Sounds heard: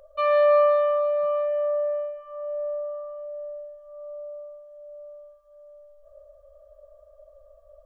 piano, keyboard (musical), musical instrument, music